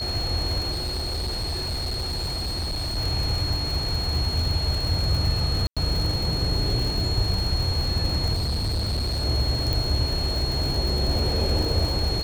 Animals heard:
Black-capped Chickadee, Gray Catbird